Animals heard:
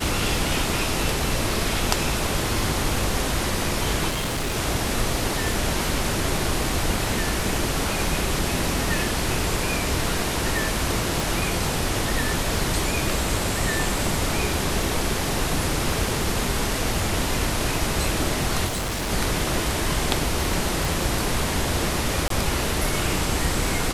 Yellow-backed Oriole